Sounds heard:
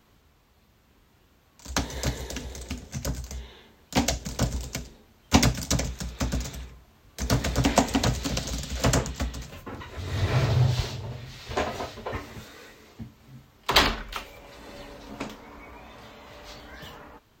keyboard typing, window open close